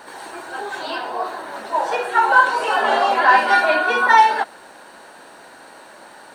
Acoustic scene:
cafe